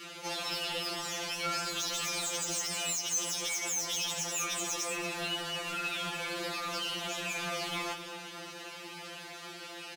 morning-birds short01
Recording taken in November 2011, at a inn in Ilha Grande, Rio de Janeiro, Brazil. Birds singing, recorded from the window of the room where I stayed. Strangely, the bird sounds here are better than the ones I recorded in the forest :P.
bird, birds, brazil, field-recording, ilha-grande, morning, rio-de-janeiro